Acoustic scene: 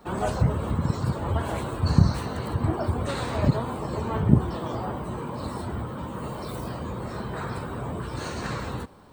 park